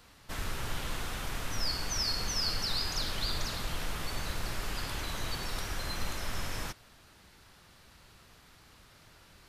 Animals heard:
Louisiana Waterthrush, Winter Wren